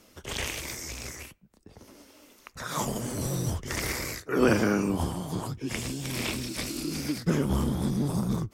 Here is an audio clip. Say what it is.
Solo Zombie 6
Single groaning zombie. Syncs at 08.24.14.
solo, horror, voice, groan, undead, monster, zombie, dead-season